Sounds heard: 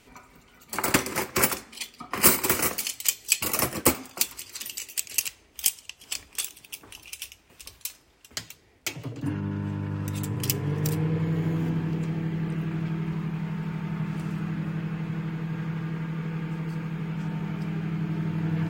cutlery dishes, microwave